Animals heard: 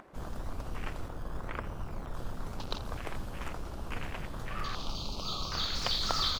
American Crow, Ovenbird